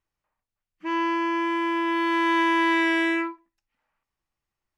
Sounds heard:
wind instrument and woodwind instrument, musical instrument, music